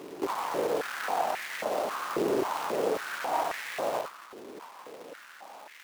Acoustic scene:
subway